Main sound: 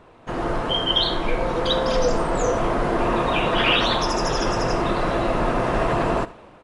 bird chirp